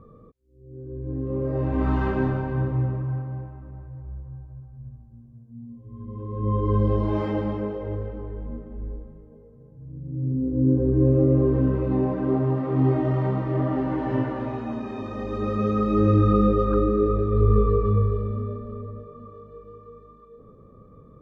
Atmospheric Pad (103BPM)
A pad made in NI Massive. Hope you enjoy.
sci-fi, pad, dark, Major, C, 103BPM, cinematic, synth, horror